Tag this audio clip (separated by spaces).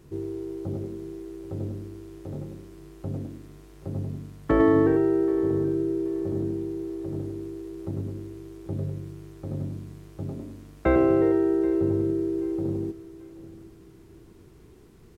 feelings mood emotion